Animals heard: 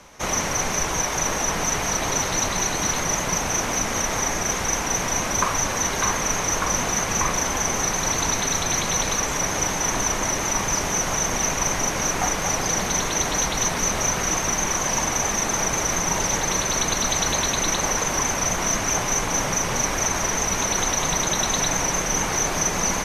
African Bare-eyed Thrush